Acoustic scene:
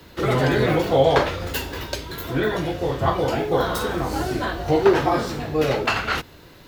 restaurant